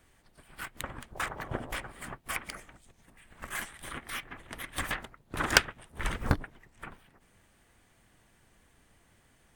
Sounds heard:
scissors, domestic sounds and home sounds